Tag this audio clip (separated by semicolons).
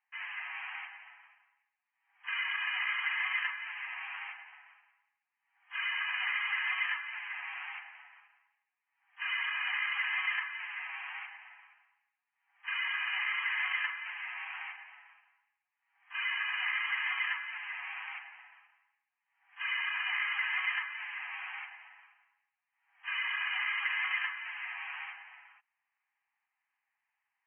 18-breaths-pm; ba; breathing; breathing-apparatus; foley; gas-mask; mask; respirator